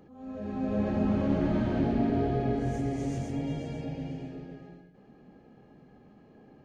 a short cut of ERH Angels made to fit my need (and yours...)
angel, voice